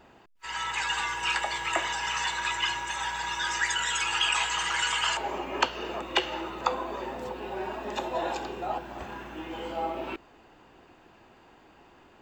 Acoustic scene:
cafe